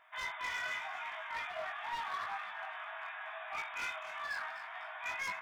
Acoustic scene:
park